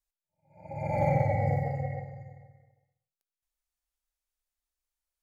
A stereo recording of a futuristic vehicle passing.